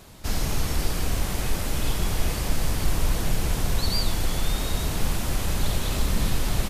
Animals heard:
Eastern Wood pewee, Red-eyed Vireo